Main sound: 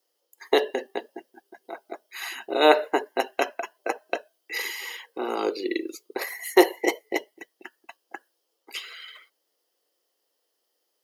laughter